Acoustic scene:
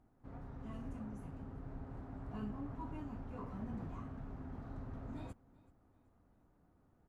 bus